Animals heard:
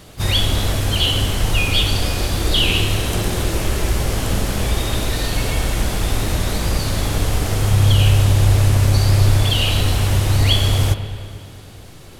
Scarlet Tanager